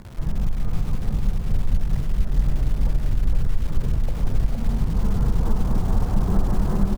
We record the sounds of some greenneck ducks, coots and other water birds in the "Aigüat". We could hear the airplanes and the roosters of our village.